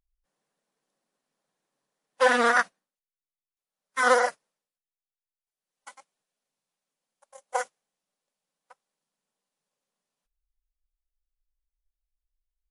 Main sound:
insect buzz